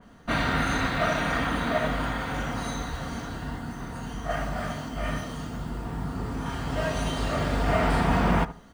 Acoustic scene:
street